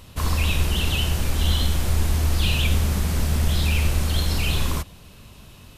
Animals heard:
Downy Woodpecker, Red-eyed Vireo